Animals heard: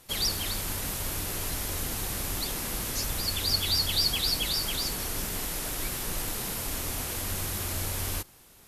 Hawaii Amakihi